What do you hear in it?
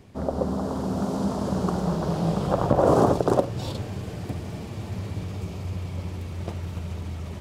Russian military car UAZ patriot arrives and stops. Skidding on the gravel road, idling, door closing.
jeep, stop, vehicle